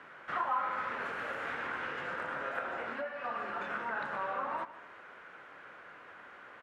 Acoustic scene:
restaurant